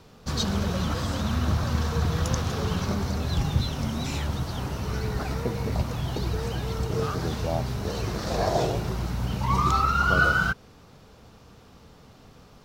ceremonial cannon fire
Memorial day cannon fire and closing remarks from Presidio San Francisco. empty crowd noise and build up, mild siren, then two ordered cannon fires
ceremonial, cannon, day, fire